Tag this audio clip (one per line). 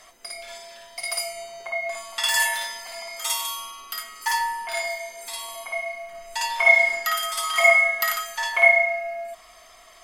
ting
chimes
windchimes
clank
clink